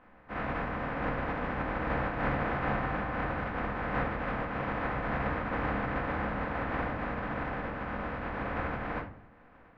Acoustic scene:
residential area